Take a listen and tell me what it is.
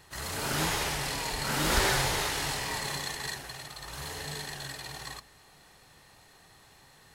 worn engine revving
Worn out Range Rover V8 engine revving. Recorded with Zoom H1
Engine, engine-rattle, V8, worn-engine